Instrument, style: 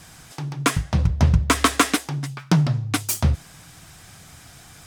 drum kit, hiphop